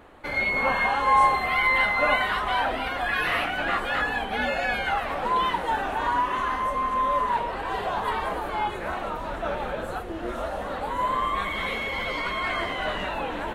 In the afternoon of 1st of November, in the center of Sao Paulo. Thousand of young people, dressed as Zombies and Skeletons having a crazy Party.
carneval, field-recording, binaural-recording, crowd, clap, cheer, cheering, group, screaming